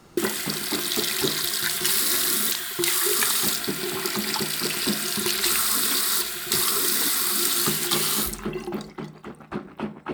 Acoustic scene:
restroom